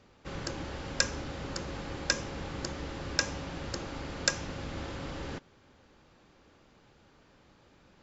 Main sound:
valve